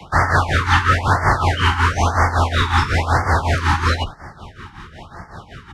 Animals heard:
Gray Catbird